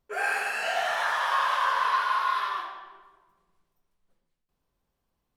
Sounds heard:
screaming, human voice